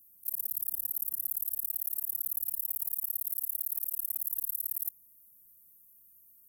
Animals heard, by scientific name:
Polysarcus denticauda